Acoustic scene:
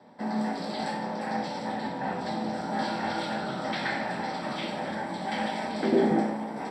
restroom